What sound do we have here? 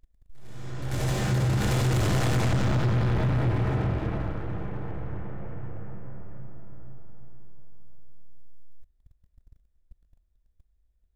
EXPLOSIVE TRANSITION
Cinematic Boom Sound with Audacity Granular Scatter Processor applied.
WHEN USING THIS SOUND I RECOMMEND THAT YOU WRITE DOWN THE ORIGIN SO YOU CAN PROVE IT IS LEGAL.
boom, tnt, epic, explosion, destruction, trailer, transition, cinematic